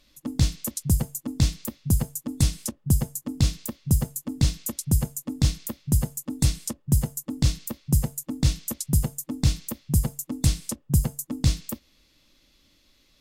Troy's disco dance club beat
dance beat w additonal hand percussion sound mixed by Troy
dance, club, beat, disco